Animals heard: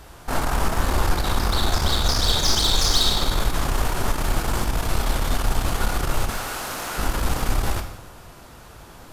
Ovenbird, Red-eyed Vireo